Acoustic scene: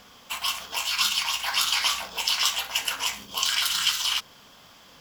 restroom